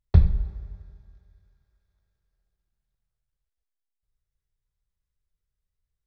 Kick Of God Bed 037
drum, record, kit, god, trash, pack, kick, home